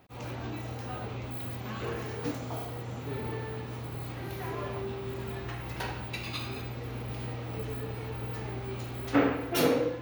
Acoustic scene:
cafe